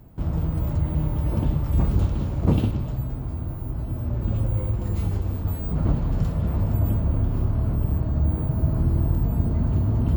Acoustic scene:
bus